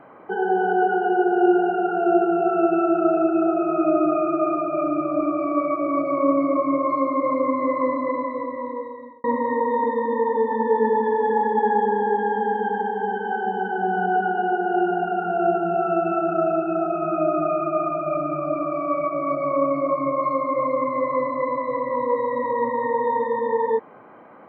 shepard tone seamless
Created using audacity. A tone that sounds like it is endlessly getting lower. Completely seamless and loopable for any purpose you may have.
creepy, dark, loop, seamless, synthesis, tone